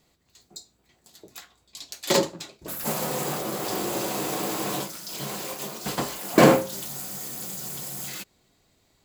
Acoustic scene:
kitchen